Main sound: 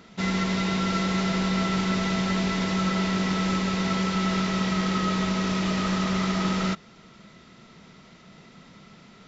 pump